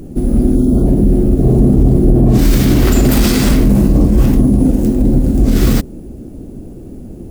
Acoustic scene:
elevator